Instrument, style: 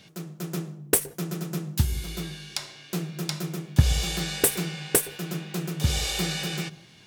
drum kit, jazz